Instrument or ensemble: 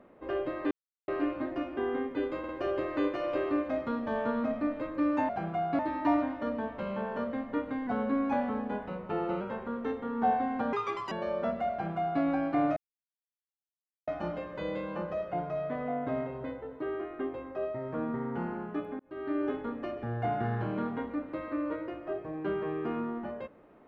solo piano